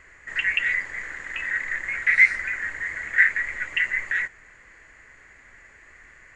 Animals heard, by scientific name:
Sphaenorhynchus surdus